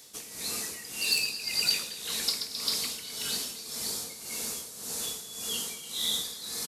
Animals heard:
Apapane, Hawaii Amakihi